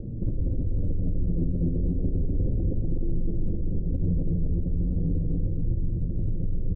Driving at a speed of 80 kmph in a Citroën Berlingo Multispace 1.4i with a recording Edirol R-09 on the seat next to me, the driver.
engine, field-recording, street-noise, traffic